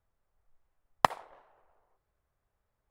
The sound of a glock21 being fired
field-test, Glock21, gunshot